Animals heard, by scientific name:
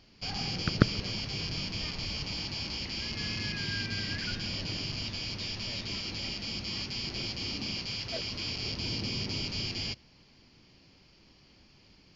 Cicada orni